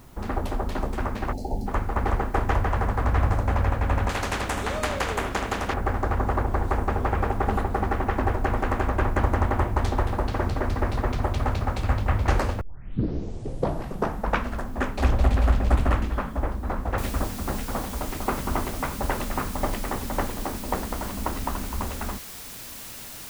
A Spanish male dancer dances a long tour de force of of rapid unaccompanied changing rhythms with applause and calls of 'olé' at the end.